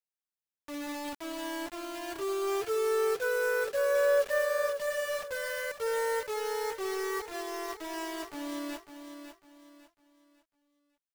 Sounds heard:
wind instrument and woodwind instrument, musical instrument, music